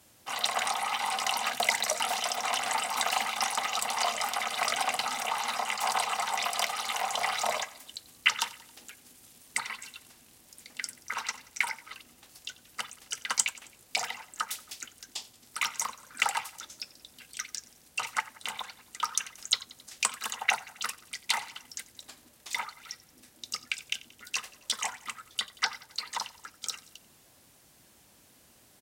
Correr el vino :: Racking wine
Es frecuente hacer vino artesanal en el Valle del Tiétar.
"Correr el vino" es dejarlo salir lentamente de la tinaja a otro recipiente para decantarlo tras la fermentación.
En el audio se escucha el chorro del vino saliendo de la tinaja, el llenado de una garrafa y comentarios sobre el vino.
Grabado en el invierno del 2015 en el pajar de Félix.
It is frequent to make artisanal wine in the Tietar valley.
Racking is moving wine from one barrel to another using gravity to decant it after fermentation.
You can hear the wine trickling out of the barrel, filling out a bottle and opinions on wine.
Recorded in the winter of 2015 at Felix's barn.
splash, flow, La-Adrada, liquid, artesania, Spain, trickle, lore, vino, liquido, tradiciones